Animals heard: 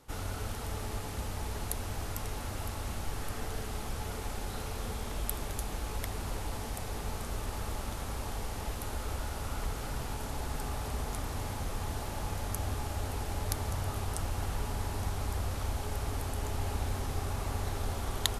Canada Goose